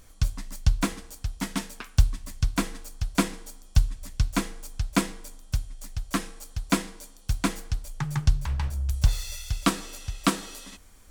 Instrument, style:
drum kit, rock